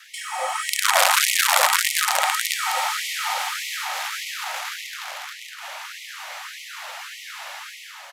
A soft chord with a metal hit
sci-fi, haunted, synth, sinister, hit, dramatic, shock, scary, suspense, horror, creepy, metal, digital, thrill, sting, terror, drama, electronic, spooky, surprise